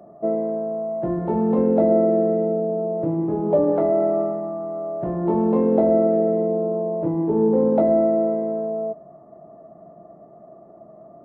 Piano loops 043 octave long loop 120 bpm
120, bpm, free, loop, music, Piano, reverb, samples, simple, simplesamples